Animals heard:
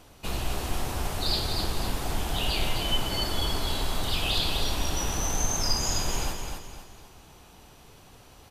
Black-throated Green Warbler, Blue-headed Vireo, Hermit Thrush, Red-eyed Vireo